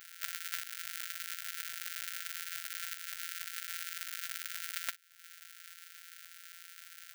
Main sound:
mosquito